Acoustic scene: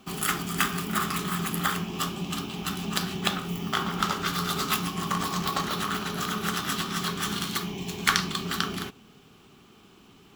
restroom